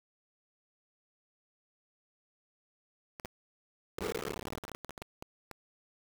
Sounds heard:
keyboard typing, phone ringing